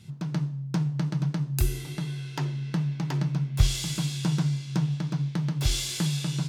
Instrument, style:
drum kit, jazz